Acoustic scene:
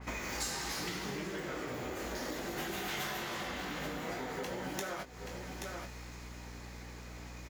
subway station